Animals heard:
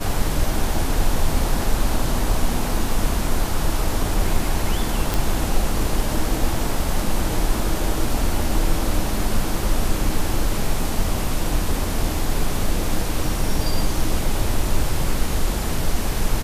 Black-throated Green Warbler, Swainson's Thrush